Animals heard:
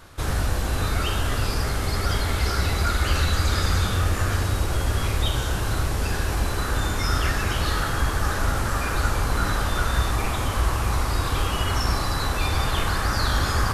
American Crow, Common Yellowthroat, Gray Catbird, Ovenbird